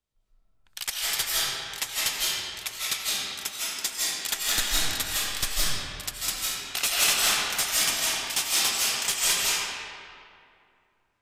Cycling the pump action on a shotgun. The audio is very generic and could even be used for a pistol action cycle.
Recorded on a Blue Yeti Microphone through Audacity at 16bit 44000Hz.